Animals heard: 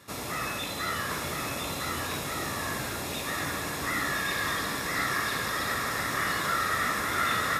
American Crow, American Robin, Hermit Thrush, Ovenbird